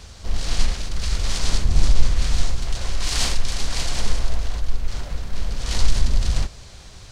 Inside car raining outside
Recorded from inside my car. I decided to make the best of it, while waiting for a new battery to show. The car just stopped so i pushed it to the nearest parking lot in the city of Varde, in Denmark. In this recording you can hear city traffic passing by, some wind and a lot of rain tapping on the windows and roof of the car.
Recorded with a TSM PR1 portable digital recorder, with external stereo microphones. Edited and in Audacity 1.3.5-beta.